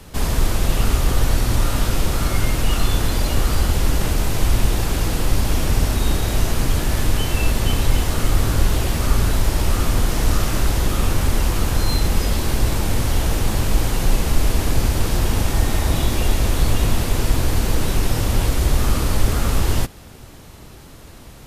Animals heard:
American Crow, Black-throated Green Warbler, Hermit Thrush